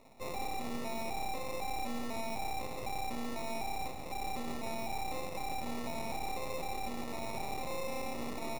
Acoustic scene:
cafe